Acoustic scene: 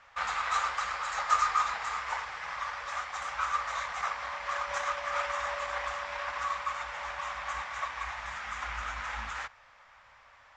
restroom